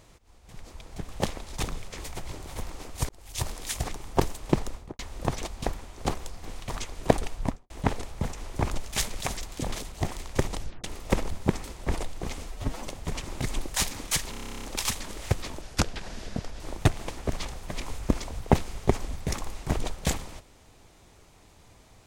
Running, on path through forest, dirt ground, leaves, footsteps, NOTL, 2011
On dirt path with leaves in forest, running, Niagara-on-the-Lake (2011). Sony M10.
footsteps, forest, running